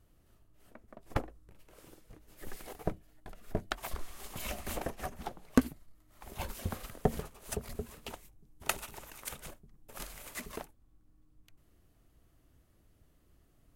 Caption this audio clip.
Cardboard Box Rustle
Opening cardboard box, then rustling what inside it.
box, rustle, cardboard